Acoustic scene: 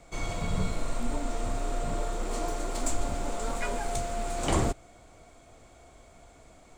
subway